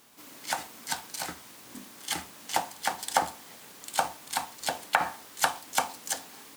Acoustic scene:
kitchen